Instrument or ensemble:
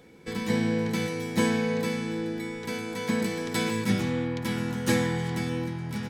acoustic guitar